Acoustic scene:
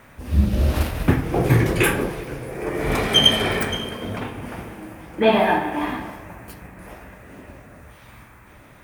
elevator